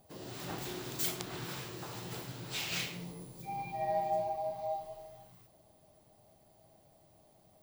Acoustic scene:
elevator